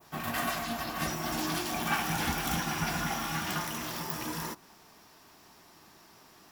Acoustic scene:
restroom